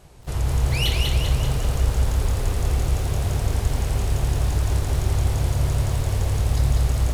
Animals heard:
Great Crested Flycatcher